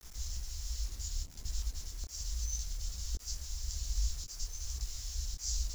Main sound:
valve